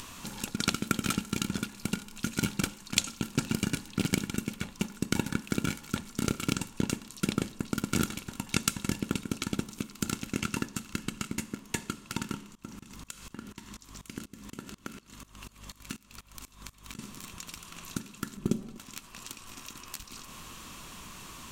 popcorn popping on a gas stove